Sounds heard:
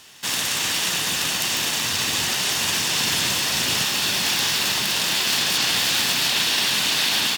fire